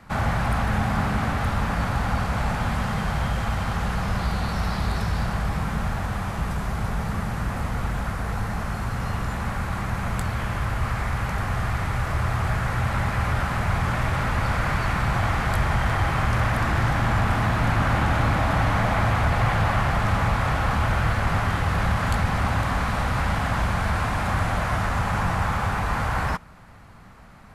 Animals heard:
Common Yellowthroat, Song Sparrow